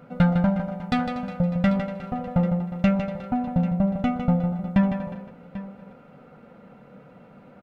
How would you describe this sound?
tip toe
another simple arp
arpeggio, light